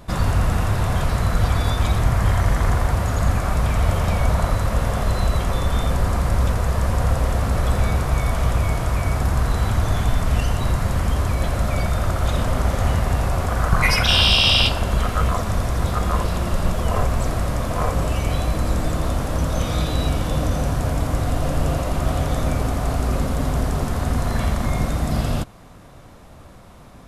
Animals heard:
Black-capped Chickadee, Common Grackle, Red-winged Blackbird, Tufted Titmouse